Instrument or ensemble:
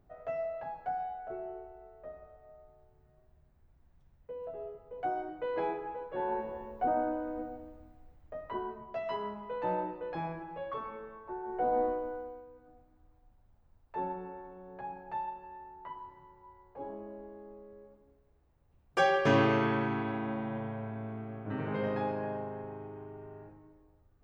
solo piano